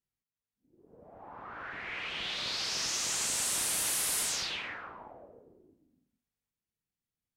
A cool white noise sweep made with Arp Odyssey analog synth.